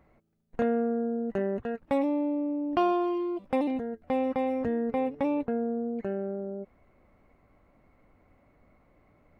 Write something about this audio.
guitar melody
acid, apstract, funk, fusion, groovie, guitar, jazz, jazzy, licks, lines, pattern